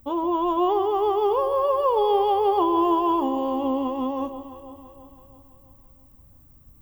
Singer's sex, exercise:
female, arpeggios